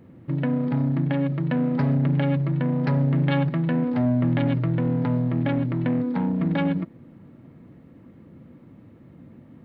Lespaul Alt F#@110bpm
This file is a sample set for a track which you hear in the very beginning. After come its elements: muted rhythm part (LP neck pickup), full sound rhythm part (LP neck pickup) and melodic pattern (LP bridge pickup).
LesPaul, loop, riff, sample